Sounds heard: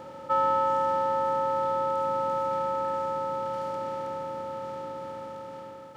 percussion, musical instrument, music